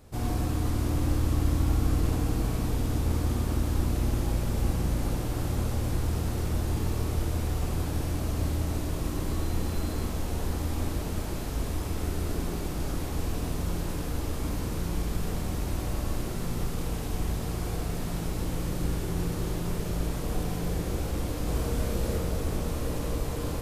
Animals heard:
White-throated Sparrow